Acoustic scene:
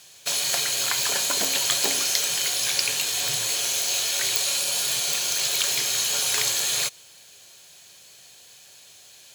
restroom